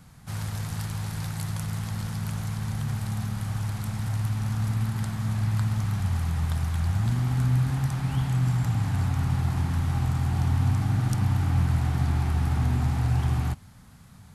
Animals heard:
Eastern Towhee